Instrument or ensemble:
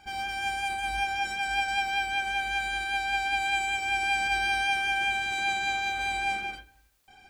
cello